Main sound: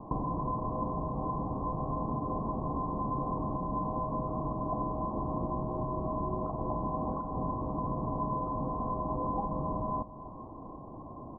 pump